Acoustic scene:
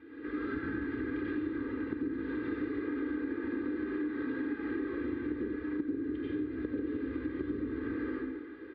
residential area